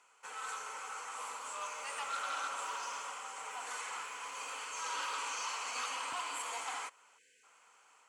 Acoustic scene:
subway station